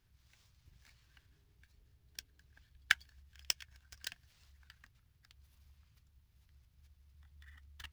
Loading a revolver and spinning it shut. Several times.
foley, gun, loading, revolver, spin